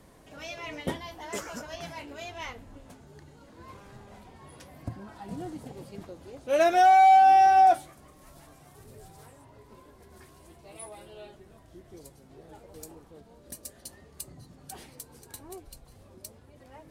grabación de un tianguis (mercado móvil) en méxico. recording of a mexican flea market.
tianguis, flea, mercado, people, gente, calle, market